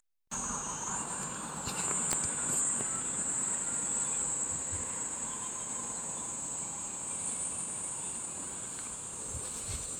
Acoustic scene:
park